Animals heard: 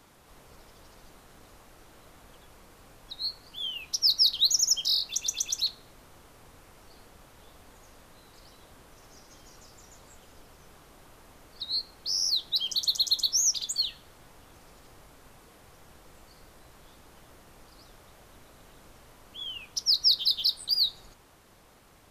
Fox Sparrow, Mountain Chickadee, Wilson's Warbler